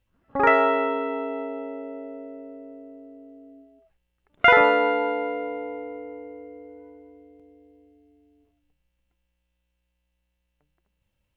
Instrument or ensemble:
electric guitar